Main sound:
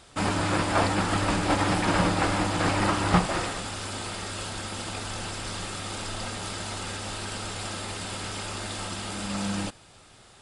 washing machine